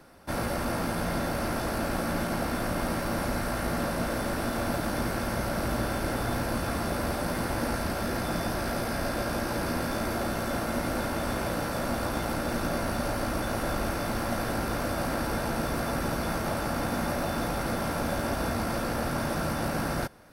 AC unit
Recording of A hotel air conditioner. Recorded with an H4nPro.
AC, Air-conditioner, Fan, unit